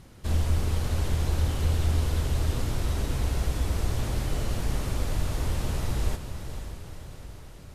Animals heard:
Ovenbird